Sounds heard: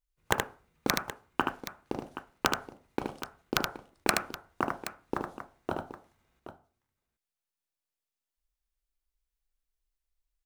walk and footsteps